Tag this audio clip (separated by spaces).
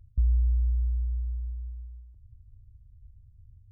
bass bass-drum drum effect kick kick-drum mic-noise